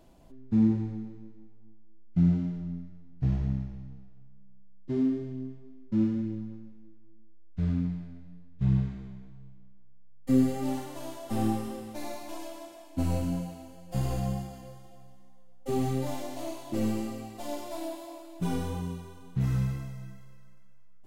Crystal Caves (Loop)
cold, loop, keyboard, game, keys